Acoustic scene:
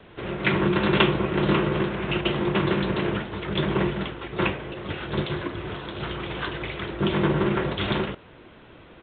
kitchen